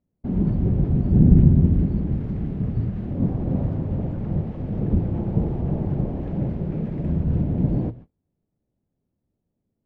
AMBIENT LOOP - Perfect Spectacular Hi-Quality Rain + Thunderstorm 001
A longer seamless loop of thunder and lightning that crackles, booms and rumbles. Very heavy bass and extremely high quality audio. Recorded with a H4 Handy Recorder.